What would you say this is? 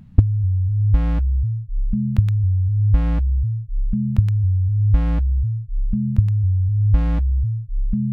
bassline c 120bpm-01
bassline c 120bpm
120bpm, acid, ambient, bounce, dance, dub-step, electro, electronic, house, loop, rave, trance